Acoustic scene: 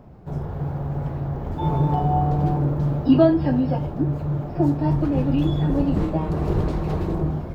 bus